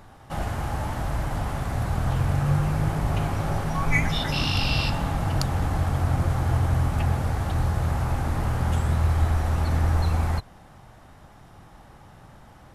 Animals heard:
Northern Cardinal, Red-winged Blackbird